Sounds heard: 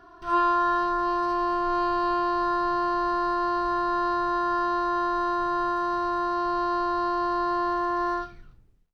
wind instrument and woodwind instrument, musical instrument, music